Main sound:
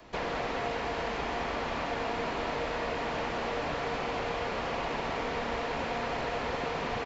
fan